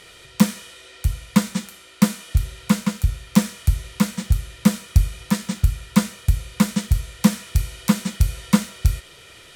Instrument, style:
drum kit, rock